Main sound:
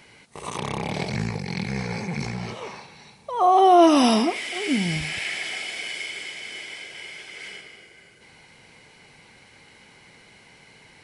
snoring